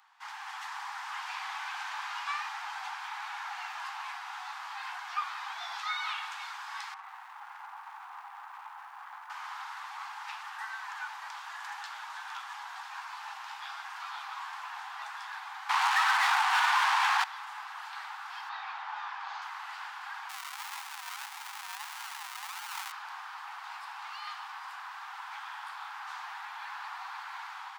outdoors street ambient traffic people jabbering and distant kids
kids, people, street